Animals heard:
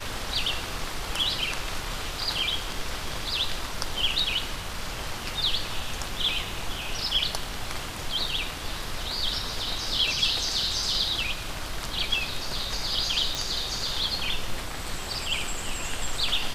Black-and-white Warbler, Ovenbird, Red-eyed Vireo, Scarlet Tanager